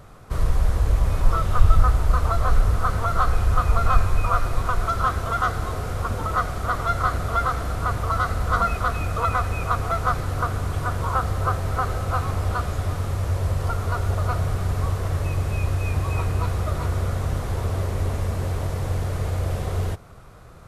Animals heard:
Canada Goose, Tufted Titmouse